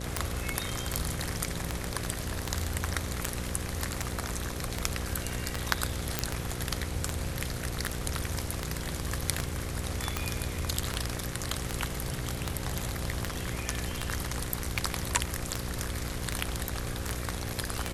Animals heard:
Wood Thrush